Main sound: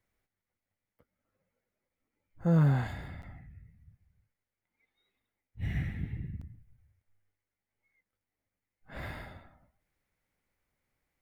sigh